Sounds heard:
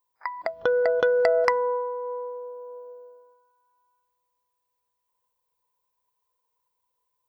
guitar, plucked string instrument, musical instrument, music